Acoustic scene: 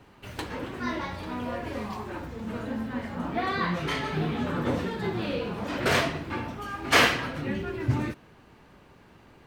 restaurant